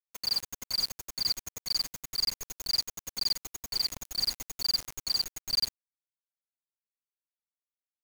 crickets chirping (with other bugs)
night, cricket, crickets, insects, ambience, field-recording, nature, summer, bug, chirp, bugs, insect, zoomh5